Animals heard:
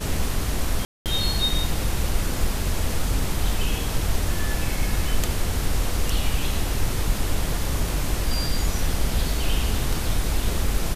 Hermit Thrush, Ovenbird, Red-eyed Vireo